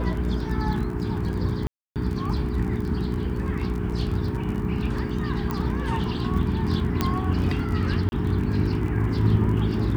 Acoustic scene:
park